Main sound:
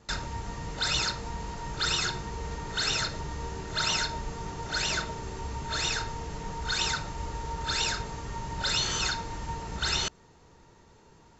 slide rail